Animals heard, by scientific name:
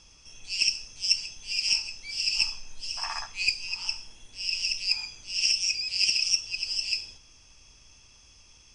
Dendropsophus minutus, Dendropsophus nanus, Phyllomedusa sauvagii, Pithecopus azureus, Scinax fuscovarius